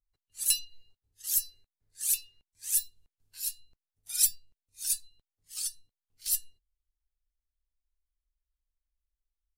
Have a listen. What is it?
This sound is to create the impression a sword is being taken from its sheath but by all means use it how ever you please.
I created this sound by scraping two big knifes together.